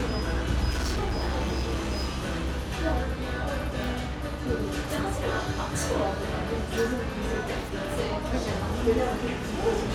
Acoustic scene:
cafe